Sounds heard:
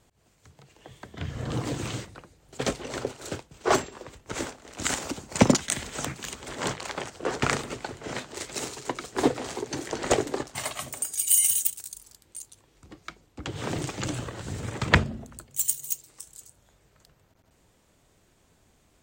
keychain, wardrobe drawer open close